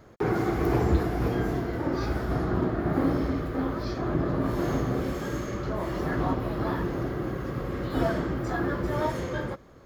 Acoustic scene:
subway